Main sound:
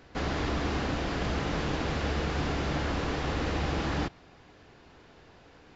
fan